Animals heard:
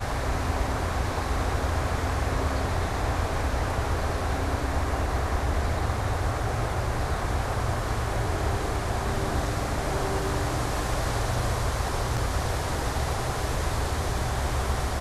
American Goldfinch